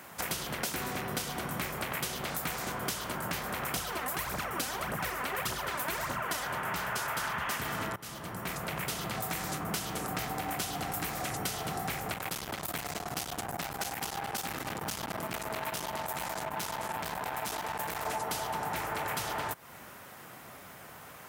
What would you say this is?
Action music loop with dark ambient drones
An old unfinished loop I made in FL Studio (version 6 at the time I believe). It contains some dark ambient drones in the second half that adds a bit of mysteriousness to it.
action, ambient, chase, dark, drone, ethereal, loop, music, mysterious, tension